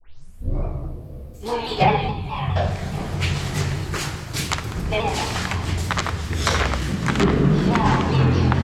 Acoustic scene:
elevator